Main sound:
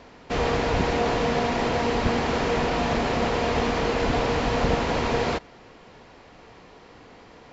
fan